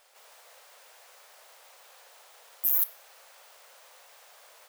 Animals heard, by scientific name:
Isophya tosevski